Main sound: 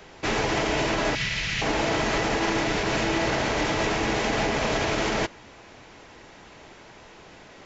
fan